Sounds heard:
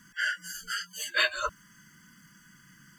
breathing, respiratory sounds